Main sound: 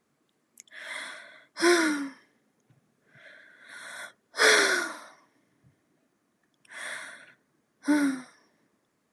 sigh